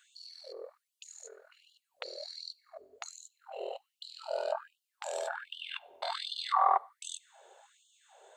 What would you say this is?
Deep gated vocal
My voice running through a vocal effects pedal then rhythmicly filtered in the octatrack.
vocal, rhythmic, effects